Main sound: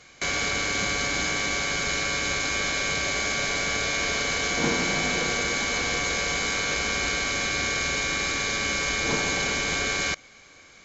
pump